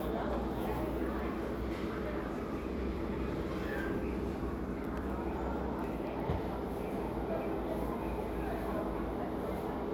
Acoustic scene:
crowded indoor